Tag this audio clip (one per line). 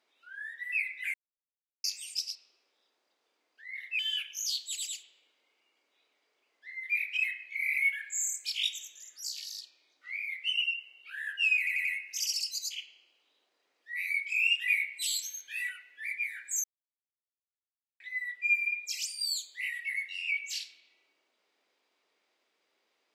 ambiance
ambience
ambient
atmosphere
bird
birds
birdsong
blackbird
evening
field-recording
fieldrecording
forest
france
merle
nature
singing
spring